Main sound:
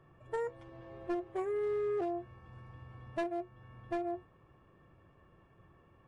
saxophone